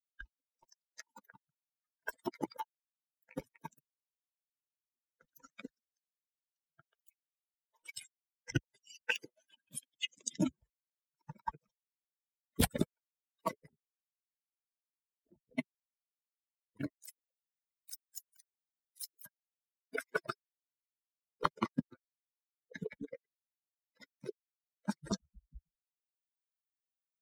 Cigarette box handling-shaking-dropping
Cigarette box handling, shaking (with 3 cigarettes in it), dropping, opening, pulling cigarette out, etc.